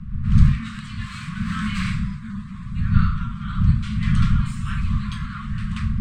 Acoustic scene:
restaurant